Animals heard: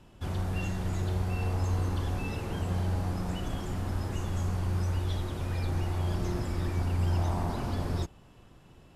Great Kiskadee